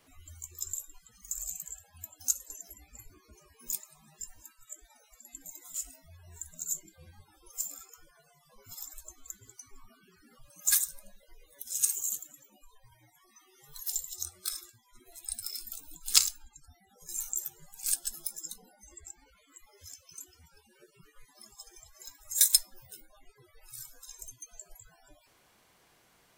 playing around with some chains